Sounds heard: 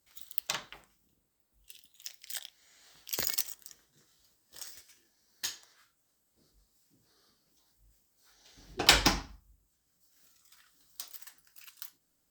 door open close, keychain